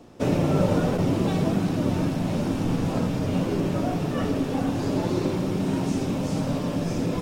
hallway chatter
recording of a college hallway right before class starts.